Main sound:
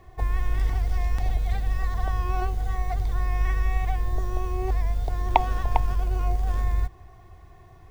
mosquito